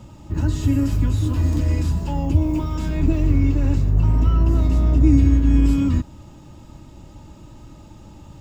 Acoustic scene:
car